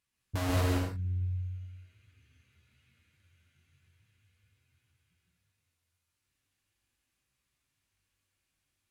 Dist Chr B Mid-G up pm
G Major chord but starting from the B. A (5th) string 2nd fret, D (4th) string open, G (3rd) string, open. Up strum. Palm mute.
chords, distorted, distorted-guitar, distortion, guitar, guitar-chords, rhythm, rhythm-guitar